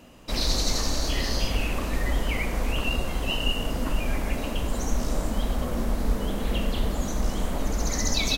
birds are singing 016
Singing birds in the spring forest.
birds, birdsong, forest, nature, singing, spring